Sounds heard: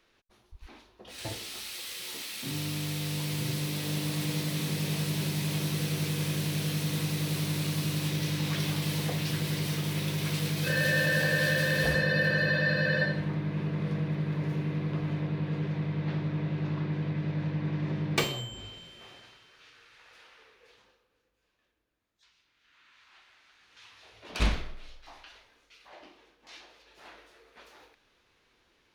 bell ringing, door open close, footsteps, microwave, running water